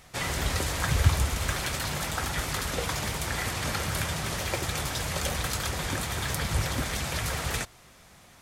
This is an audio track of ambience sound of a rainstorm. This audio contains elements of rain, thunder, a water source of some kind (river) and wind.